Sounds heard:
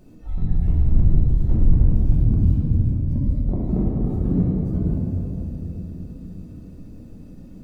wind